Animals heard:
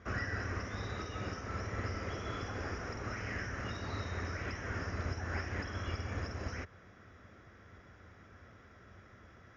Piratic Flycatcher, Screaming Piha, Undulated Tinamou, unidentified bird